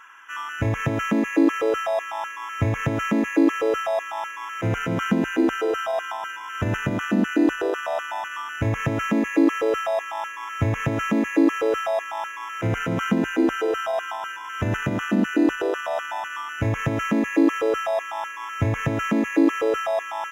8 bit game loop 001 only organ long 120 bpm
game, nintendo, 8-bits, electronic, 120, sega, beat, gameloop, gameboy, 8, 8bit, bit, 8-bit, drum, synth, loops, bpm, bass, loop, gamemusic, free, mario, electro, music